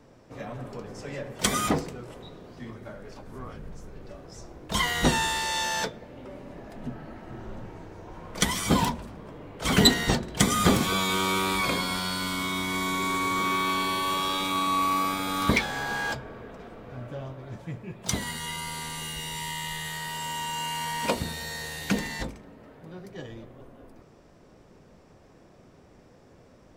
Servo noises
Recorded on Marantz PMD661 with Rode NTG-2
While working on a project I saw a man operating a machine with tank-treads designed for lifting wheelchairs up and down stairs. I took him aside and asked if I could record the internal motors and servos working.